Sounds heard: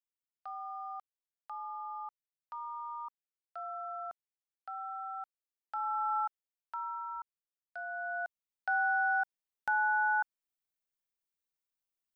telephone, alarm